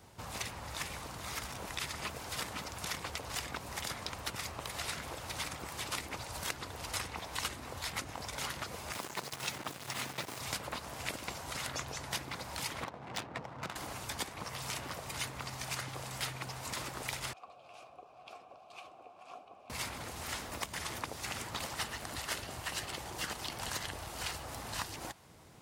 Footsteps, Light Mud, A
Raw audio of footsteps in some semi-watery mud, not nearly as squidgy or moist as the 'Footsteps, Muddy', but still partially squidgy.
An example of how you might credit is by putting this in the description/credits:
foot, footstep, footsteps, light, mud, muddy, squidgy, step, steps